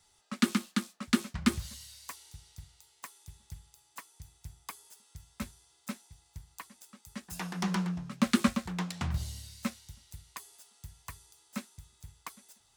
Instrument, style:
drum kit, latin